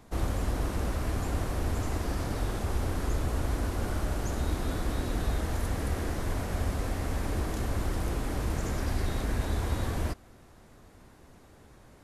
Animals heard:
Black-capped Chickadee